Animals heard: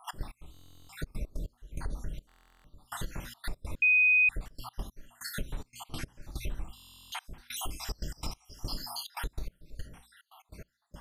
Black-throated Green Warbler, Dark-eyed Junco, Pine Warbler